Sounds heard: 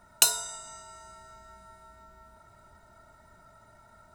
bell